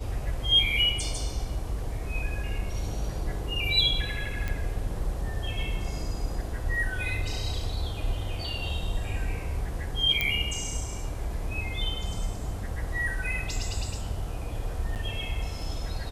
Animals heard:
Veery, Wood Thrush